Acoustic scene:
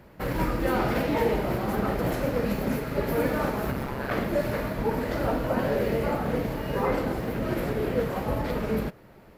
subway station